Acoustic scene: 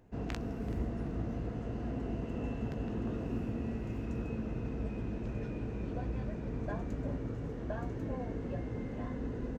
subway